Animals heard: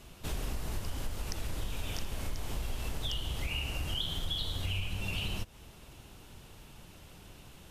Ovenbird, Red-eyed Vireo, Scarlet Tanager